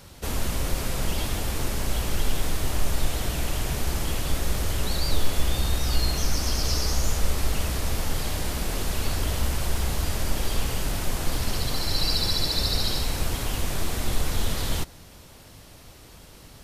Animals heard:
Black-throated Blue Warbler, Eastern Wood pewee, Ovenbird, Pine Warbler, Red-eyed Vireo